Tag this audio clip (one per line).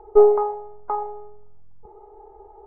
reaktor
electronic